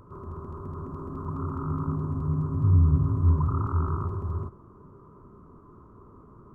Flowers Forest At Night 1
This one is complex. The looped pad-like sound was a tiny clip of sound from my radio, which was processed heavily. There's a really low frequency sound you can't really hear, that was just a sine wave with wah, phase, and a lot of other filtering stuff. Used a harmonic noise generating thing for Audacity for some sweeping sounds. The frog-like sound that's looped was synthesized entirely. Another addition to my popular "detailed soundscapes" collection ;D I liked these two samples a lot, don't be shy, share your opinion!